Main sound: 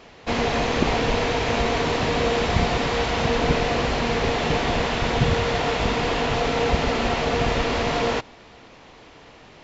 fan